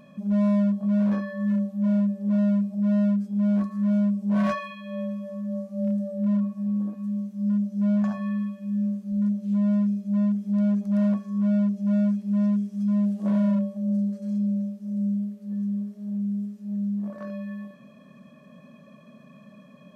hit and stroke of a Tibetan bell recorded in a basement